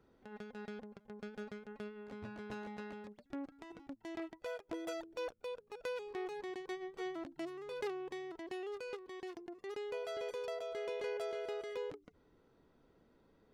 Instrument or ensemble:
acoustic guitar